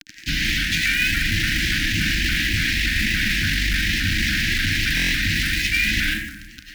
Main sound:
slide rail